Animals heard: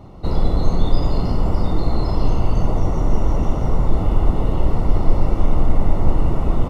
Red-eyed Vireo, Winter Wren